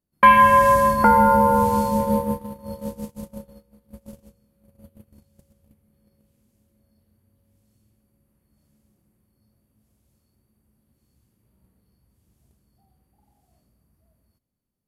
Playing with bells in a buddhist temple
Recorded myself playing with temple bells in front of a buddhist temple.
In the town of Chiang Rai, North-Thailand.
Ambiance of birds, crickets and monk sweeping the courtyard.
Recorded with a Sony PCM D100, built-in mics.
Rai, Crickets, Monk, Bells, Meditation, Nature, Zen, Thailand, Buddhist, Chiang, Temple